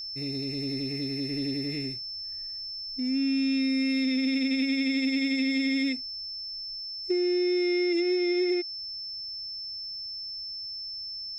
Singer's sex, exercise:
male, long tones